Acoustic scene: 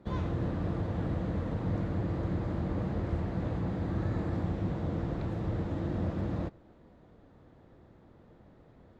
park